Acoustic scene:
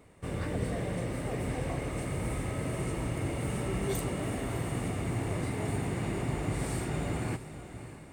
subway